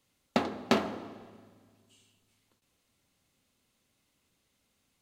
HAND DRUM LARGE DOUBLE HIT
Double hit.
Reverb added.
hand-drum, drum, large, percussion